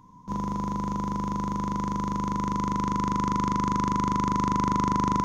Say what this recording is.
This signal was not from Space. No, it came from our planet and seemed to be directed by a extremely powerful transmitter. It seemed as the beam was directed at the Cyclades.The sender position was somewhere on the Yucatan peninsula, but the exact place was never found.